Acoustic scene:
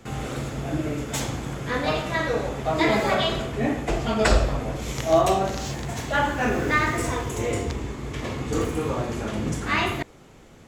cafe